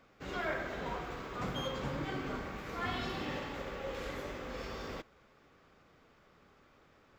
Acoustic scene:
subway station